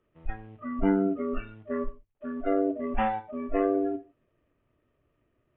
Nylon pick, nylon strings, silent acoustic guitar from yamaha, slight muting, 110bpm, no processing.
Yamaha SLG130NW -> PlanetWaves cable -> focusrite saffire pro 14 (Instr input) -> Logic Pro X.
acoustic, classical, clean, nylon, unprocessed